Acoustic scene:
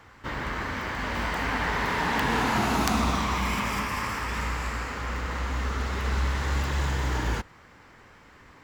street